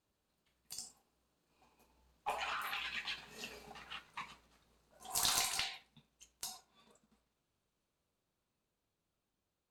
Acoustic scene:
restroom